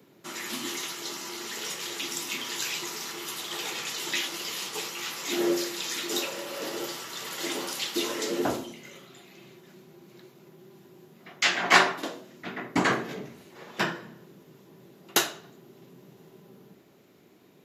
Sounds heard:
door open close, light switch, running water